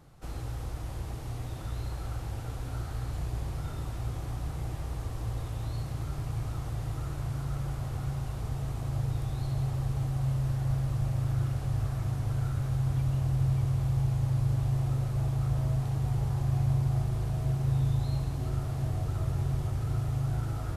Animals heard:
American Crow, Eastern Wood-Pewee